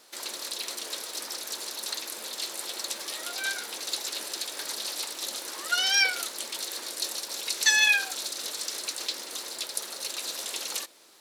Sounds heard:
meow, cat, domestic animals and pets, animal